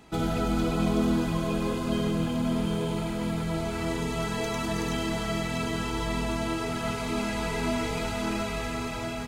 Mysteric Milkyway
I think I caught a sound that represents a space documentary, the mysteries of the universe, which is both comforting and a little chilling. Enjoy your meal.